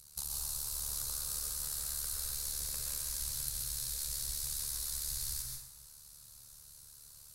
Soda Can Flint and Steel
Soda Can effect edited to sound like flint and steel lighting a fire
Flint, Steel, Soda